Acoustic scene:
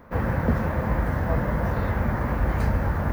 residential area